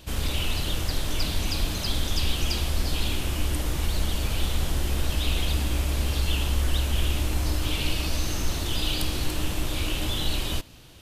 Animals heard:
Black-throated Blue Warbler, Ovenbird, Red-eyed Vireo